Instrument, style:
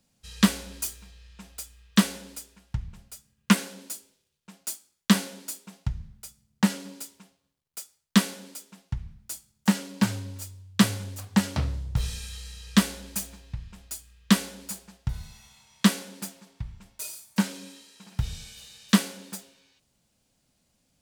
drum kit, country